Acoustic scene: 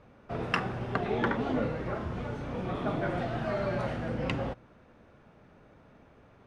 restaurant